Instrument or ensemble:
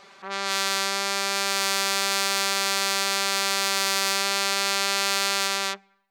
trumpet in c